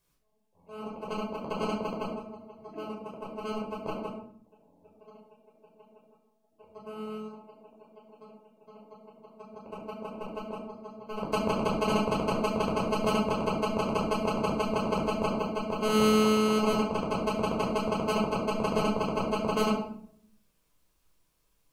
Recorded with a laptop and my cell phone this is the sound you have all heard before. Use it wisely, I suspect it will take off like that richard hung song.
glitch, buzz